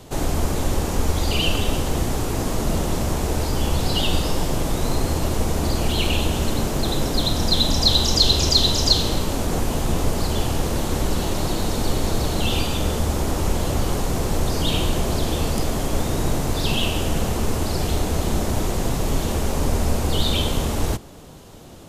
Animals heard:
Eastern Wood pewee, Ovenbird, Red-eyed Vireo